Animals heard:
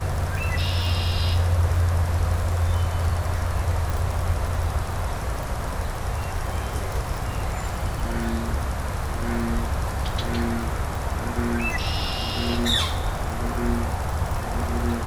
Northern Flicker, Red-winged Blackbird